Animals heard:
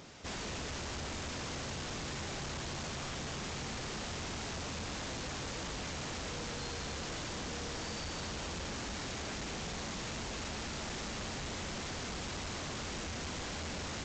Black-throated Green Warbler